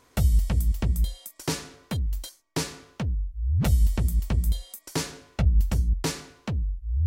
Dew Void DubStep 138bpm
138bpm Dubstep main beat, programed using reason, redrum and NN-19, Hits Taken From various Collected Sample Packs and cuts